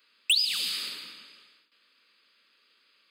Short button sound. Recorded, mixed and mastered in cAve studio, Plzen, 2002
ambient, press, short, synthetic